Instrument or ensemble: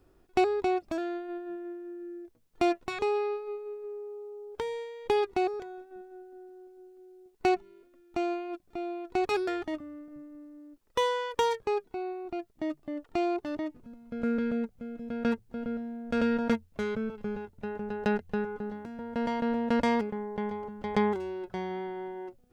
acoustic guitar